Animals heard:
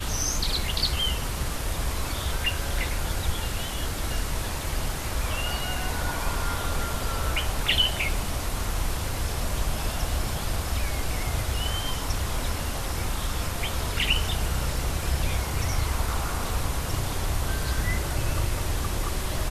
Blue-naped Mousebird, Common Bulbul